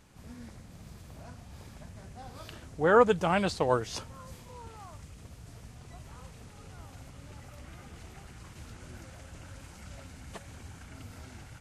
zoo searchingfordinosaurs
Walking through the Miami Metro Zoo with Olympus DS-40 and Sony ECMDS70P. Walking through the zoo looking for the dinosaur exhibit.
animals, field-recording, zoo